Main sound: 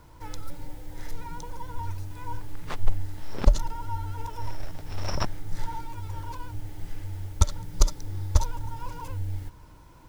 mosquito